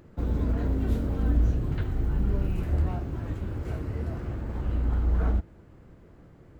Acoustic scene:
bus